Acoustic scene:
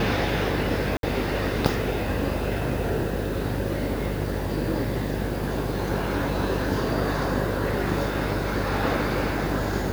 residential area